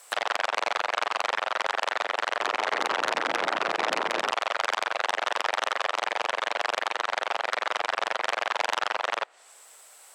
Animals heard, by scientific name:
Bicolorana bicolor